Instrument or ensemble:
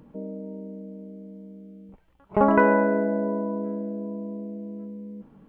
electric guitar